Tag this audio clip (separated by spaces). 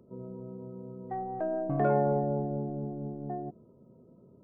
Demo Synth Reaktor CoopSyn